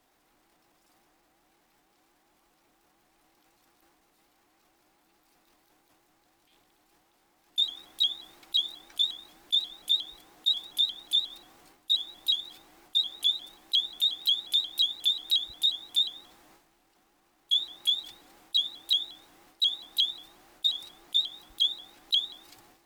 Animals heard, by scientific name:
Eugryllodes escalerae